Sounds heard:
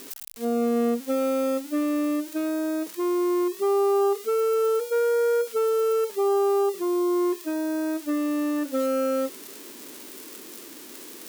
wind instrument and woodwind instrument, musical instrument, music